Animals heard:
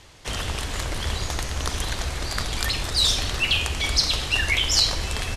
Black-capped Chickadee, Gray Catbird, Red-eyed Vireo